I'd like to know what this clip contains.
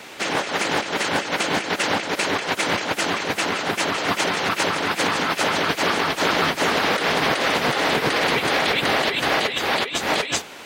hanstimm MACHINE sound IMPROV
I love being contrained by minimalistic restraints when improvising. I was enjoying hanstimm's machine sounds so , using only the loop function of this site, I made an improvisation using his 'machine' pack.
hanstimm, machine, improv, minimal